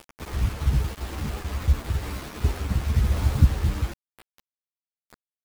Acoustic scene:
residential area